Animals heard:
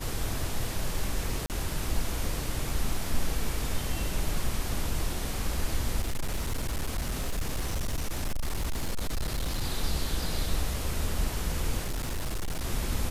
Brown Creeper, Ovenbird